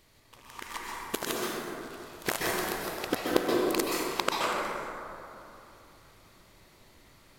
Ice 5 - reverse
Derived From a Wildtrack whilst recording some ambiences
snow, freeze, walk, frost, frozen, footstep, field-recording, foot, winter, crack, BREAK, cold, effect, step, sound, ice